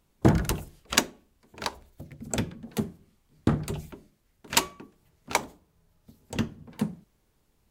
FX SaSc Door 19 Lock Berlin Flat Apartment Bathroom Opem Close 2 Versions
Door 19 Lock Berlin Flat Apartment Bathroom Opem Close 2 Versions